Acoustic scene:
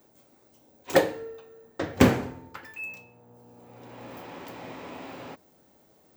kitchen